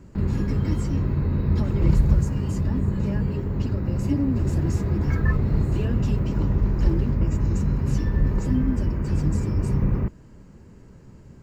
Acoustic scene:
car